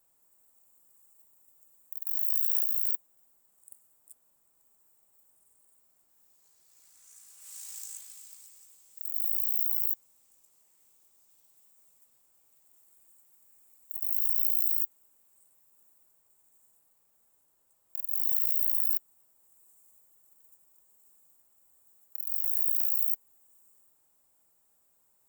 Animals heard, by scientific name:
Saga hellenica